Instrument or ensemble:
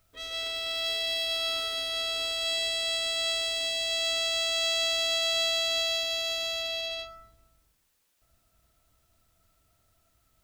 violin